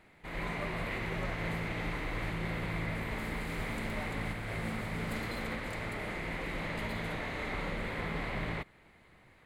Marylebone - Taxis outside station